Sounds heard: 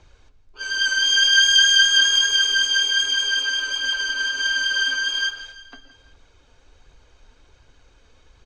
bowed string instrument, musical instrument, music